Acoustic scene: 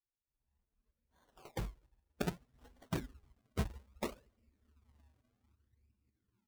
elevator